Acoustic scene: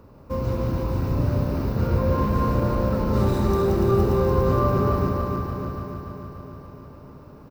cafe